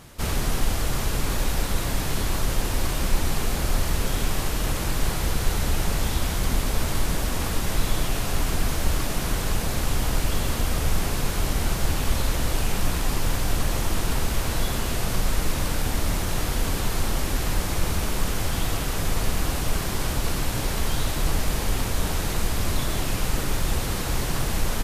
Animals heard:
Blue-headed Vireo